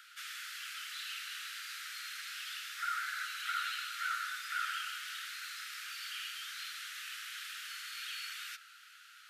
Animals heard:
American Crow, Black-throated Green Warbler, Red-eyed Vireo, Winter Wren